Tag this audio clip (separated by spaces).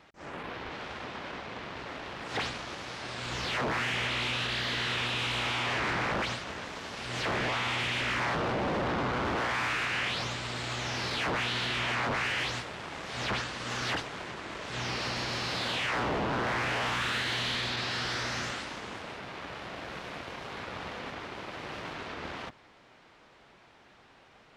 Interference Noise Radio Radio-Static Static